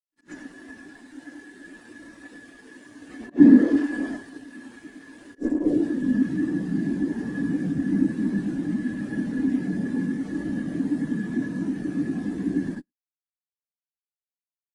sample exwe 0202 cv fm lstm 256 3L 03 lm lstm epoch5.56 1.6729 tr
generated by char-rnn (original karpathy), random samples during all training phases for datasets drinksonus, exwe, arglaaa